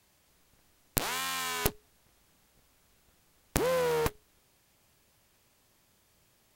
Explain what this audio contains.
Phone transducer suction cup thing on various places on a remote control boat, motors, radio receiver, battery, etc.
transducer, magnetic, hum, electro, buzz, electricity